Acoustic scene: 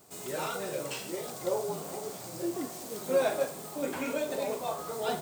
restaurant